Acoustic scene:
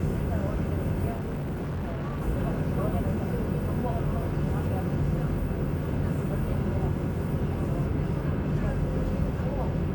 subway